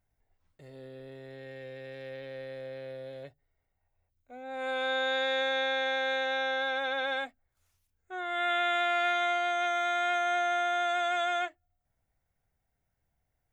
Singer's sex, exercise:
male, long tones